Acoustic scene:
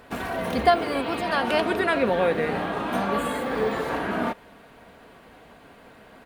crowded indoor